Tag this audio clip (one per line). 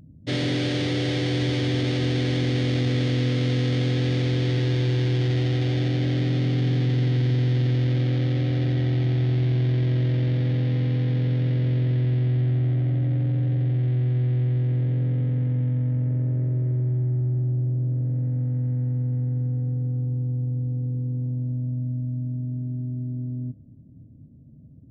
chords
distorted
distorted-guitar
distortion
guitar
guitar-chords
rhythm
rhythm-guitar